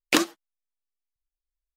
clap snare sample